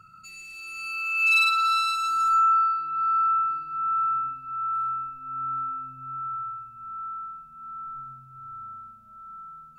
Crotales Bow C-C
Careful if you're on loud speakers! Bowing a set of crotales up the chromatic scale from C to C, accordingly, with the mic at each disk. I recorded with a Zoom H4n. If you want more lower bowed notes, check out the 'Vibraphone Bow F-F' in the pack.